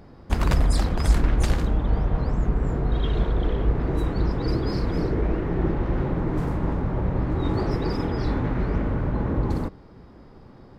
Hercules Flyby
A stereo field-recording of a Lockheed C-130 Hercules four engined turboprop military transport aircraft flying low to the left of the mics. Rode NT-4 in blimp > Shure FP 24/Mix Pre > Sony PCM M10
aircraft, field-recording, military, raf, stereo, xy